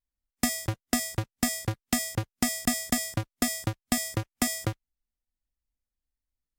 The electronic march rhythm from a MusiTech MK-3001 keyboard. Recorded through a Roland M-120 line-mixer.